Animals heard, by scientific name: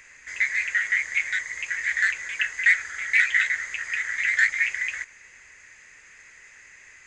Boana bischoffi, Sphaenorhynchus surdus